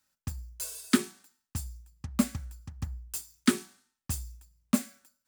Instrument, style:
drum kit, funk